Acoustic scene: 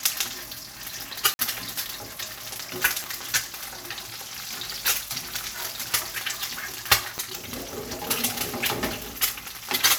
kitchen